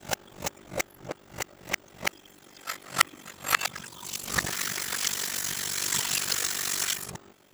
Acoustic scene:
kitchen